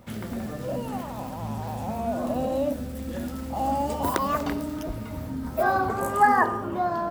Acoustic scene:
restaurant